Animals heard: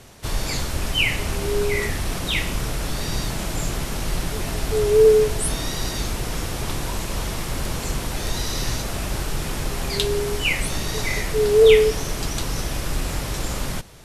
Streaked Saltator, White-tipped Dove